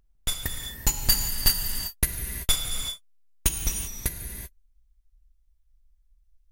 Baby Blanket 0bject count4
An Industrial HIT LOOP thingy! The samples in this are the other Industrial HITS.